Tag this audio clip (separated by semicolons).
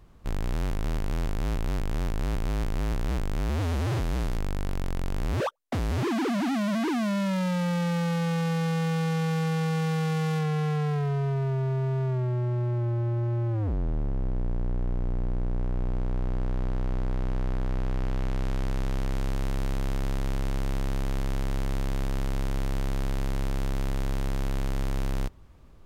analog; feedback-loop; wave